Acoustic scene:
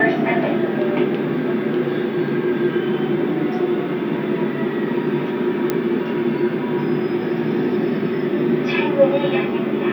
subway